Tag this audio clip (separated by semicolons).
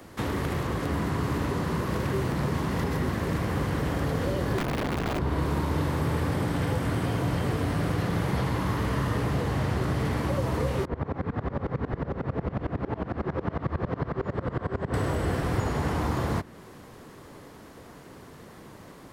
city; field-recording; sound-effect; traffic